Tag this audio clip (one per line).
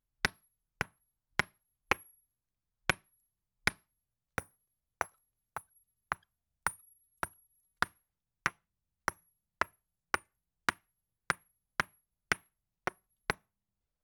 rock-break
rock-hammer